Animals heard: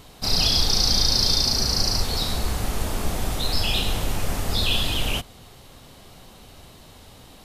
Chipping Sparrow, Red-eyed Vireo